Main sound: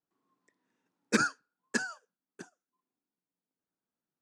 throat clearing